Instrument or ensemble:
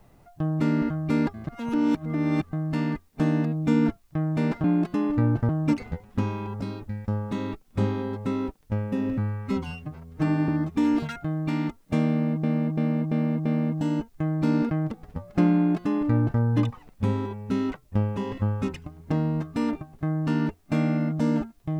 acoustic guitar